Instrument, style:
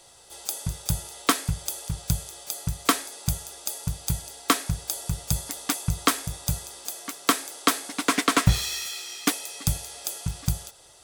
drum kit, hiphop